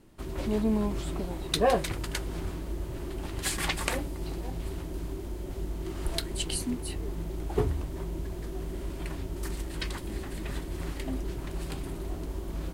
Russian officials check documents in train at the Russian - Finland border. St.Petersburg - Helsinki
In cabin. Passports being checked by Russian officials. Recorded with Tascam DR-40.
border, field-recording, russia, stamp, trans-siberian